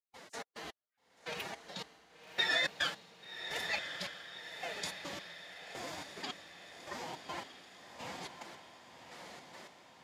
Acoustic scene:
park